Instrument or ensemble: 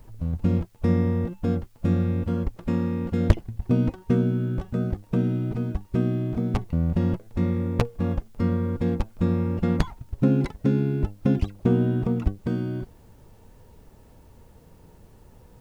acoustic guitar